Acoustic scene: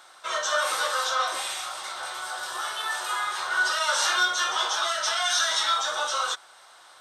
crowded indoor